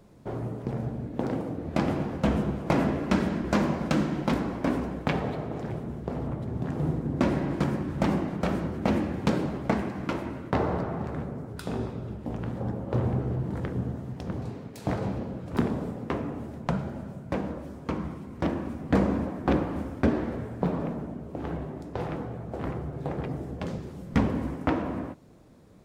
FOLEY Footsteps Metal 002
More walking on metal stairs in a reverberant concrete stairwell. Slower than the first one, with more variety of movement.
Recorded with: Sanken CS-1e, Fostex FR2Le